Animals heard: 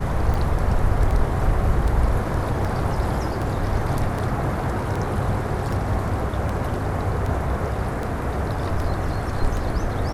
American Goldfinch